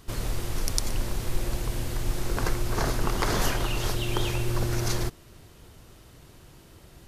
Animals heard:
Purple Finch